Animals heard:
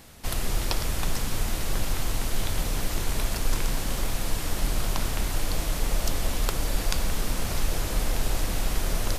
Black-throated Green Warbler